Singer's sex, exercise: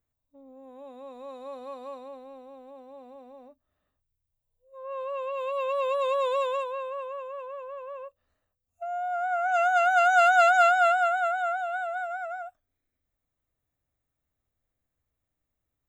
female, long tones